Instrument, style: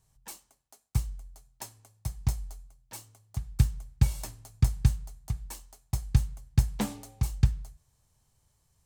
drum kit, rock